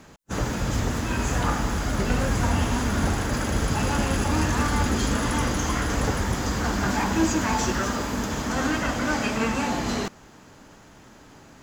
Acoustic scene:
subway station